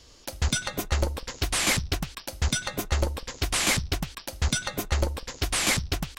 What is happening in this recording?
metal factory
harsh, minimal, beat, industrial, loop, techno, percussion